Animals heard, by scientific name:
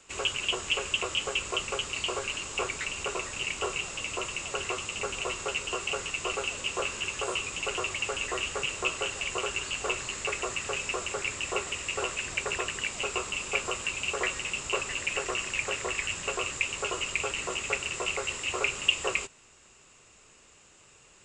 Boana bischoffi, Boana faber, Sphaenorhynchus surdus